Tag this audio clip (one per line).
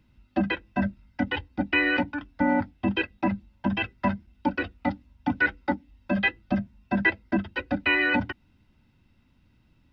rasta
Reggae
Roots